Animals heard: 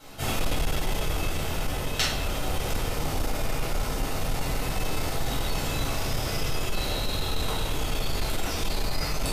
Red-breasted Nuthatch, White-breasted Nuthatch, Winter Wren